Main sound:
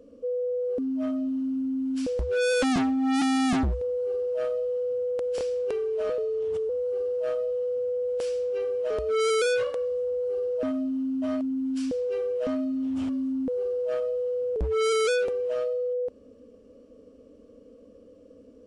piano